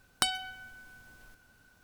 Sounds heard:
acoustic guitar, guitar, plucked string instrument, musical instrument, music